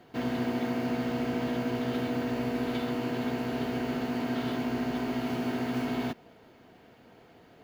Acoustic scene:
kitchen